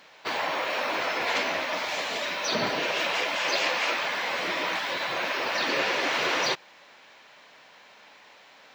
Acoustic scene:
park